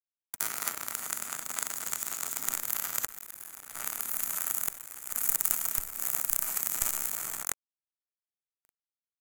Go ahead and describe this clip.
The sounds of welding
factory, field-recording, welding, machinery, industry